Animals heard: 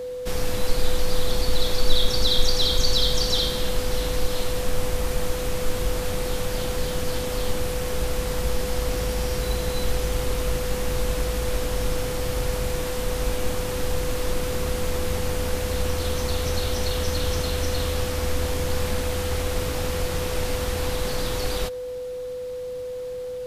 Black-throated Green Warbler, Ovenbird